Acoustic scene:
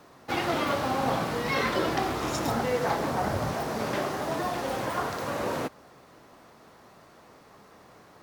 park